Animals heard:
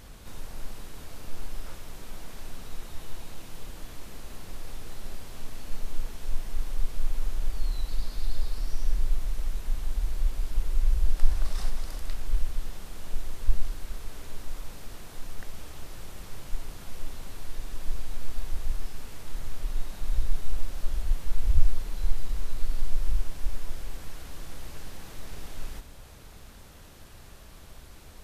Black-throated Blue Warbler, Winter Wren